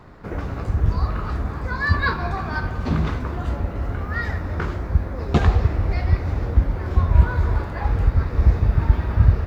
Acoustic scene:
residential area